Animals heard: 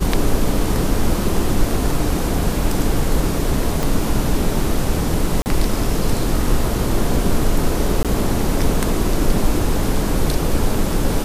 Magnolia Warbler